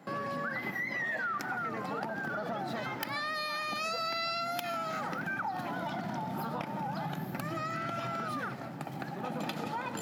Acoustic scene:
park